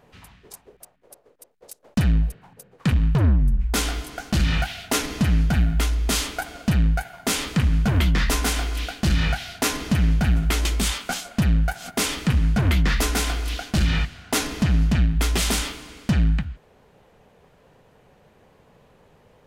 casper 102bpm
A beat with flutter and a 'beep' that somehow reminds me of a ghost.--This is Casper, the little celebration ghost that brightens your day when download hits 100 OK?Imagine what he'll do when we get to one K?
bass, break, beat, going, snare, phat